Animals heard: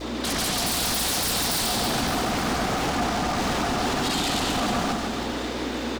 Blue Jay, Ovenbird